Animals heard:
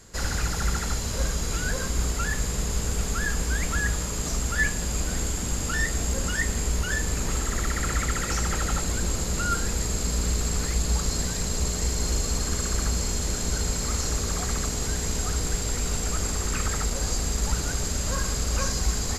Gray-headed Chachalaca, Hoffmann's Woodpecker